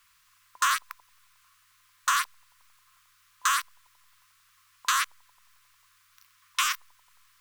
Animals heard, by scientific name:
Isophya modestior